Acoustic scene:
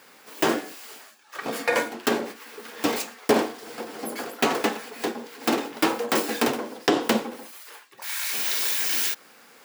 kitchen